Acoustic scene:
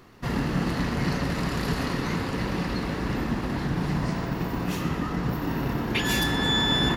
residential area